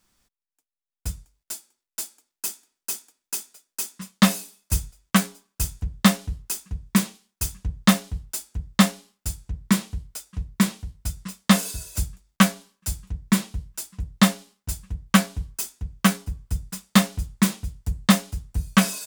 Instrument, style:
drum kit, pop